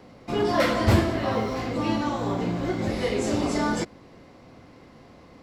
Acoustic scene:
cafe